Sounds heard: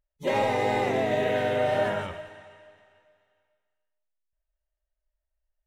singing, musical instrument, human voice, music